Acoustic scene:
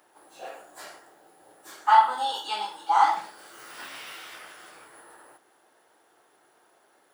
elevator